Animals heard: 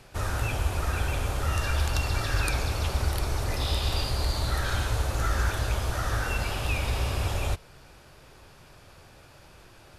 American Crow, Baltimore Oriole, Red-winged Blackbird, Swamp Sparrow